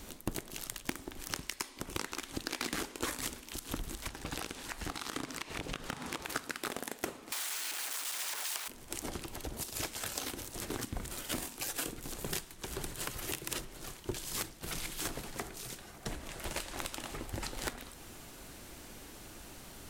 unwrapping parcel
Opening a parcel, sounds of parcel tape and tearing cardboard
parcel, sellotape, tape, unwrap, unwrapping